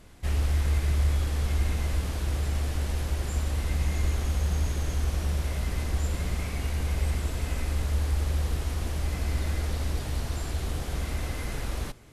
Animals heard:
Black-capped Chickadee, Downy Woodpecker, Veery, White-breasted Nuthatch